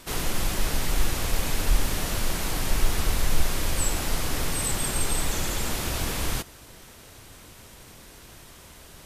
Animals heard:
Golden-crowned Kinglet